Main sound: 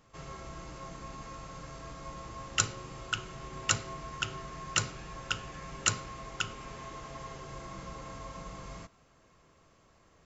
valve